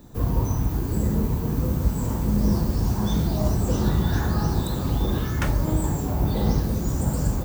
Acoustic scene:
residential area